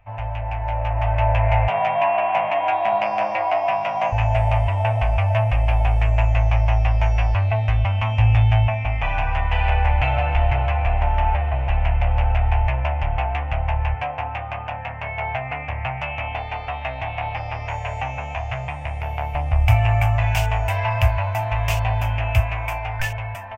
Berlin Town – Synthwave Track for Retrowave and Games
Berlin Town is a lush synthwave track that blends slow pop tempos with dreamy 80s synth textures.
Thank you for listening.
USAGE RIGHTS AND LIMITATIONS
ABOUT THE ARTIST:
Creatively influenced by the likes of Vangelis, Jean Michel Jarre, KOTO, Laserdance, and Røyksopp, Tangerine Dream and Kraftwerk to name a few.
USAGE RIGHTS AND LIMITATIONS:
Thank you for your cooperation.
Take care and enjoy this composition!